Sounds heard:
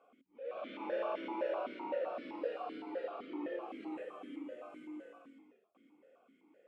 crowd, human group actions